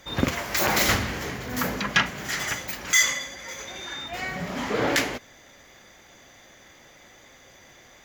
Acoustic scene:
restaurant